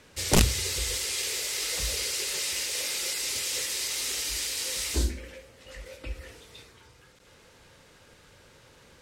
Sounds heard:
footsteps, running water